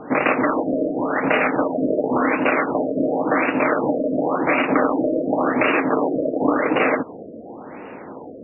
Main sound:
speech